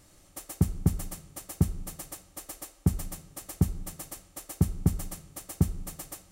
Just a drum loop :) (created with Flstudio mobile)
synth, dubstep, drums, 120bpm